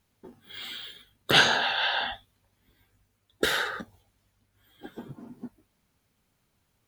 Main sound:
sigh